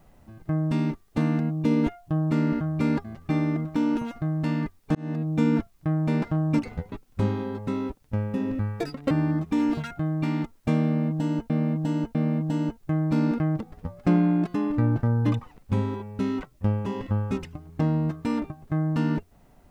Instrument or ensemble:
acoustic guitar